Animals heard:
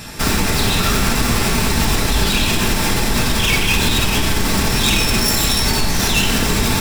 American Crow, Black-throated Green Warbler, Brown Creeper, Red-eyed Vireo